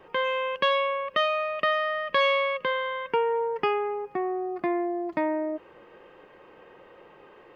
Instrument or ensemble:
electric guitar